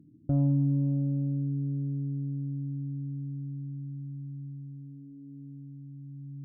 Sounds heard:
bass guitar, guitar, plucked string instrument, musical instrument, music